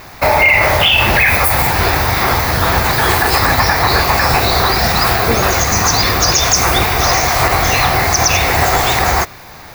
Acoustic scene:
park